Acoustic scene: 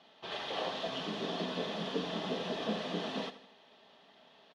restroom